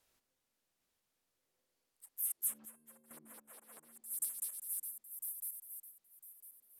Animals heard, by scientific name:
Neocallicrania miegii